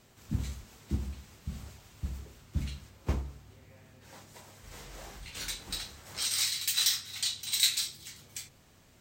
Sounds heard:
footsteps, keychain